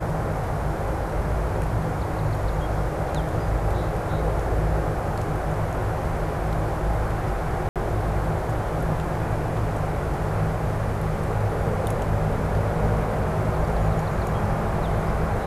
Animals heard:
Song Sparrow